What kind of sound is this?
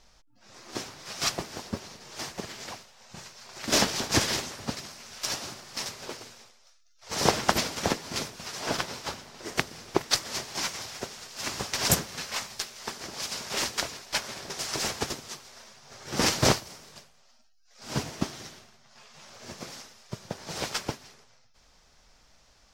Shirt Clothing Movement - Mono audio.
blankit, cloth, clothes, clothing, cotton, dressing, foley, movement, pants, rubbing, rustle, rustling, sheet, shirt, swish, textile, wear